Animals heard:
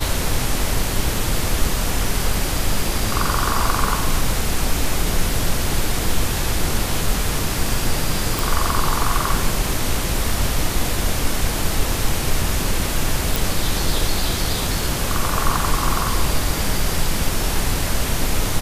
Dark-eyed Junco, Northern Flicker, Ovenbird